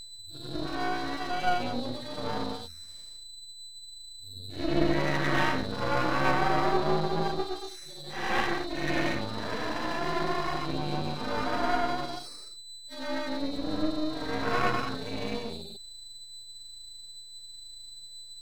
A heavily processed and looped sample from the spectrum synth room in Metasynth. There is resonance on the lows and it is slowed down, but you can still tell it is made from a female voice. The original input was myself singing part of the song Strangest Thing originally sung by Clare MAguire.
voice, voice-sample, metasynth, spectrum-synthesizer, hiss, processed-voice, female-voice, robotesque